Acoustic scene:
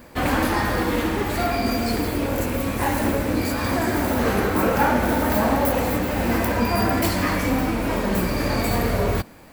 subway station